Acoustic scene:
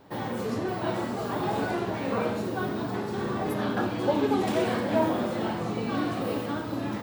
crowded indoor